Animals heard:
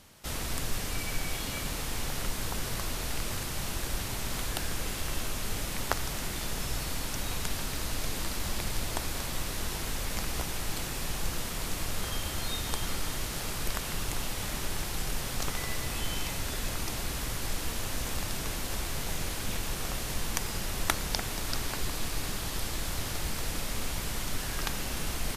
Hermit Thrush